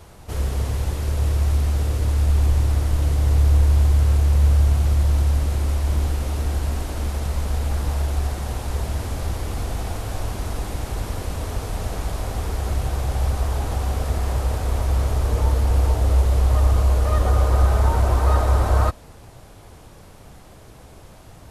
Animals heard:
Canada Goose